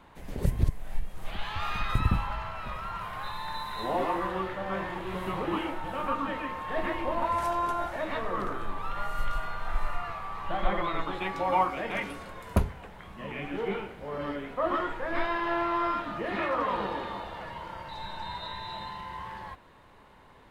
161125-006americanfootball-st
American football in Lexington, Kentucky.
school, crowd